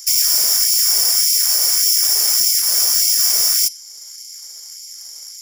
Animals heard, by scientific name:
Physalaemus marmoratus